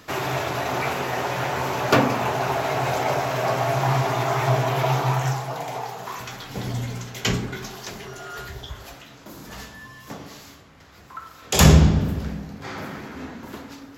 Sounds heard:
door open close, footsteps, phone ringing, toilet flushing